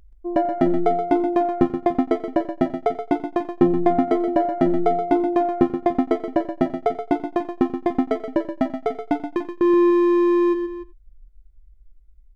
Little, happy tune - 22.10.2015
A little track I did using nanoloop for Android.
It's always nice to hear what projects you use it for.
For more stuff you can also check out my pond5-profile:
Or on the Unity Asset Store (including free assets):
easy, gaming-console, 80s, 90s, positive, retro, nanoloop, comedy, 8-bit, handheld, achievement, chiptune, console, adventure, video-game, eightbit, digital, funny, cartoon, medium-tempo, happy, chip, gaming, game, uplifting, vintage, proud, fun, cheerful, music